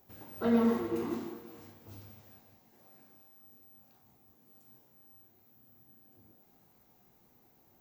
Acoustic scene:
elevator